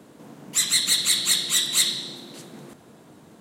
Screechings from Lesser Kestrel. EM172 Matched Stereo Pair (Clippy XLR, by FEL Communications Ltd) into Sound Devices Mixpre-3.
spain, lesser-kestrel, bird, field-recording